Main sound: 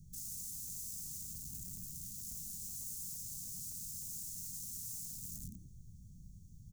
mosquito